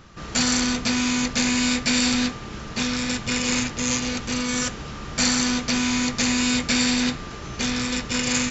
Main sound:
slide rail